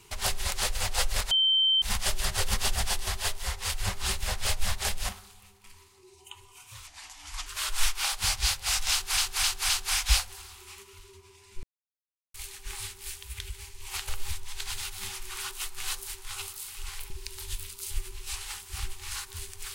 dry rub
Rubbing a mostly dry dishcloth back and forth.
cloth, dishrag, dry, fabric, friction, grind, rag, rub, rubbing